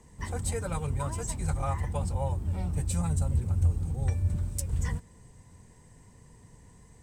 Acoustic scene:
car